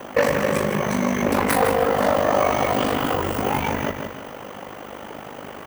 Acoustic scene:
park